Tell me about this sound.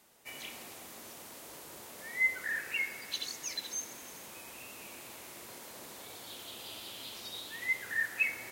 birds singing in a silent forest